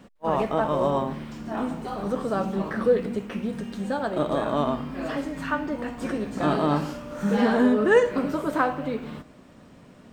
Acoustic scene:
crowded indoor